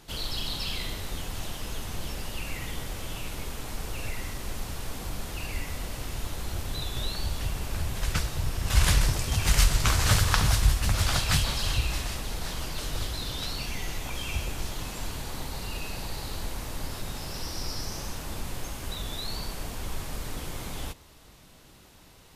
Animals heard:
American Robin, Black-throated Blue Warbler, Brown Creeper, Eastern Wood pewee, Mourning Warbler, Ovenbird, Pine Warbler